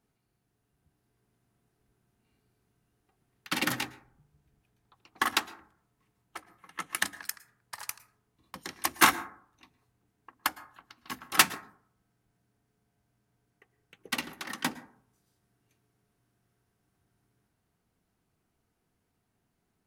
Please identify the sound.
Recording of stopping a playing cassette, flipping the cassette from side A to B and (re) starting the playing again.